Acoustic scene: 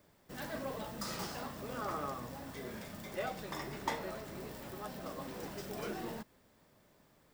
restaurant